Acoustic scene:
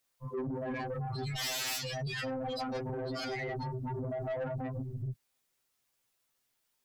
crowded indoor